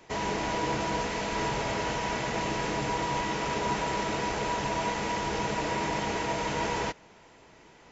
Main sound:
fan